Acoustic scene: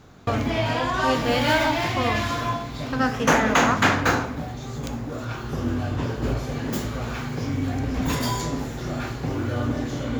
cafe